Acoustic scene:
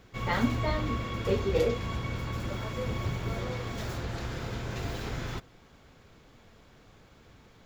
subway